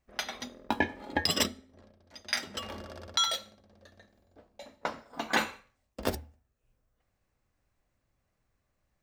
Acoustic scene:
kitchen